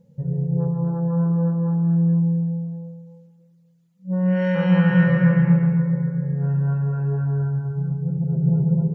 A little recording I made, as the reeds of my first bass duduk begin to open for me a bit.
armenian, duduk